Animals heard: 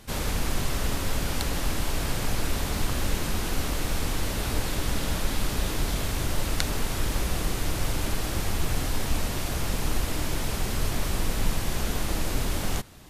Ovenbird